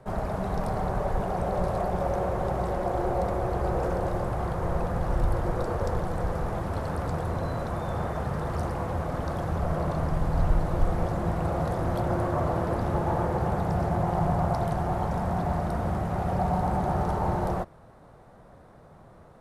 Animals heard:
Black-capped Chickadee